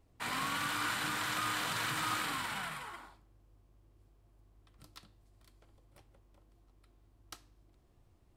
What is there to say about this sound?
Sound of shredder.
Recorded: 2012-10-22.
paper, office, noise, shredder